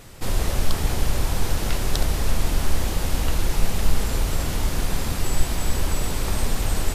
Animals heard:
Golden-crowned Kinglet